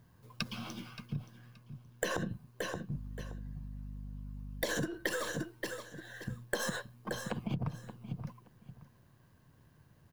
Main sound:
cough